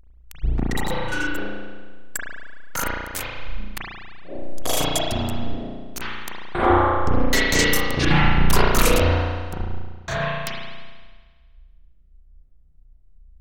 John, don't move the audiokitchenware... it is driving me crazy!
My machine seems to shove around things in the kitchendrawer